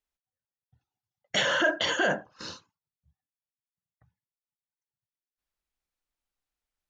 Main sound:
cough